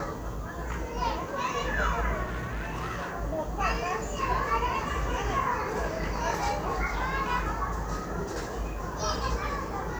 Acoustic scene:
residential area